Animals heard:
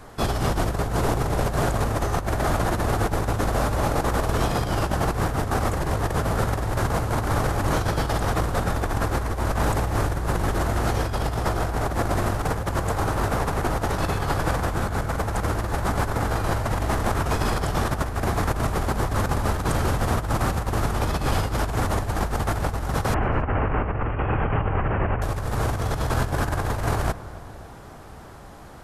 Gray Catbird